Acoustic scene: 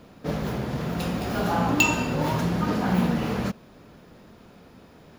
restaurant